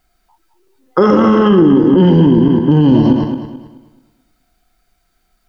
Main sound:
throat clearing